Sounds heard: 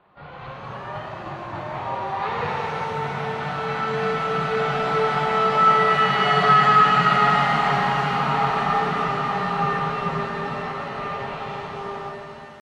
race car and auto racing, accelerating and revving and vroom, car, motor vehicle (road), vehicle, engine